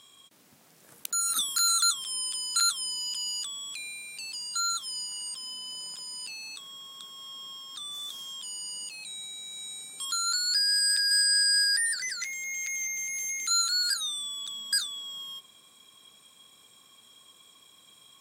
I got this tie for Christmas and the battery was running out, recorded how it sounds.
christmas, field-recording